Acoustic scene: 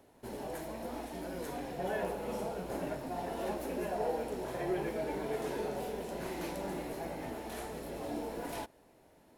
subway station